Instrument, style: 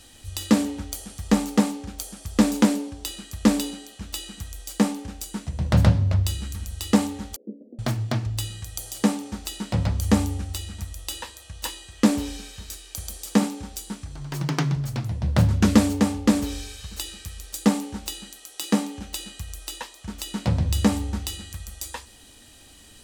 drum kit, latin